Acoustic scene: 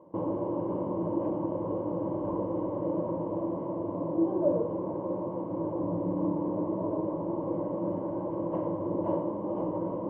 cafe